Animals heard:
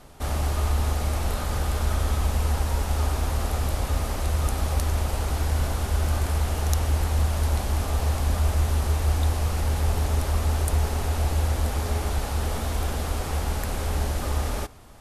Canada Goose